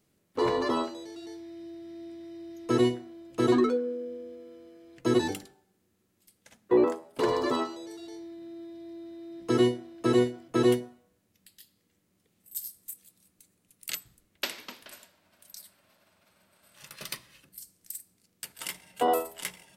General slot play on Japanese Slot Machine. Tascam D-100
Slot, Yamasa